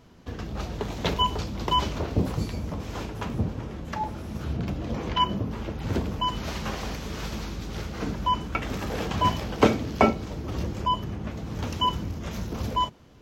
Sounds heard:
bell ringing